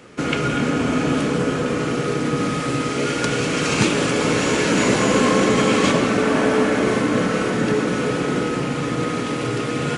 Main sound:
car